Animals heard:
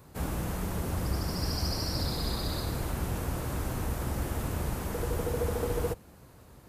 Pileated Woodpecker, Pine Warbler